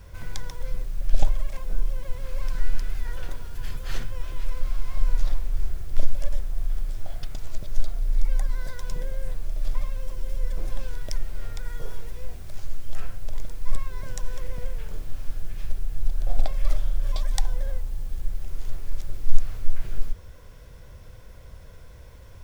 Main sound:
mosquito